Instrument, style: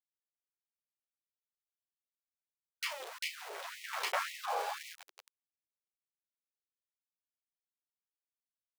drum kit, hiphop